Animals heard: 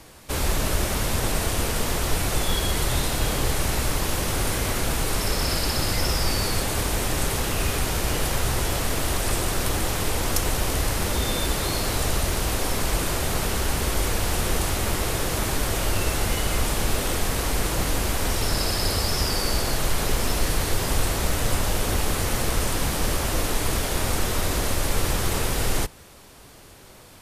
Hermit Thrush, Orange-crowned Warbler